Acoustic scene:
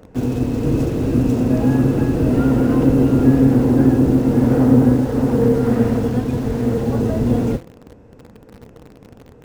subway